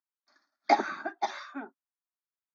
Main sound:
cough